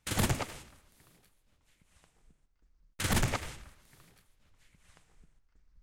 A dinosaur falls to the ground. Heavy impact. Made with dufflebag, laundry bag, leather couch cushions and a plastic bag.
Second impact has a slightly different EQ
impact, floor, giant, drop, creature, ground, heavy, dinosaur, monster, falling, thud, fall